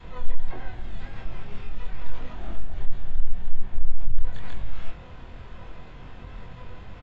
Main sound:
mosquito